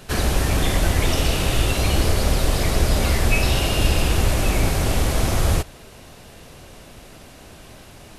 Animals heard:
Gray Catbird, Red-winged Blackbird, unidentified bird